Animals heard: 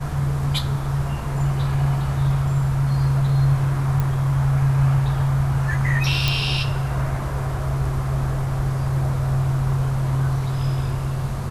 Red-winged Blackbird